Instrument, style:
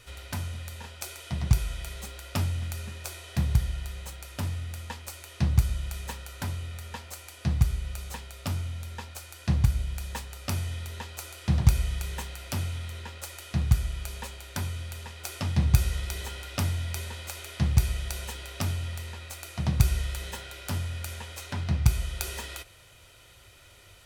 drum kit, latin